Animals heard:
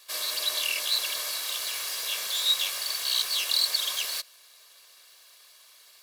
Eurasian Skylark